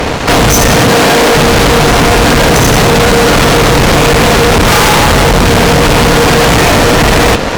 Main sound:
fan